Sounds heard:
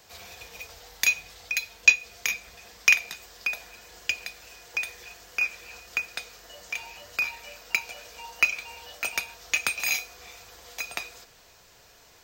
bell ringing, cutlery dishes, running water